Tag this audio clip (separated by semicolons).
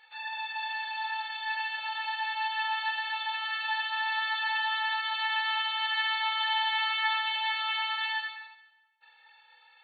Instrument; Orchestra; Spook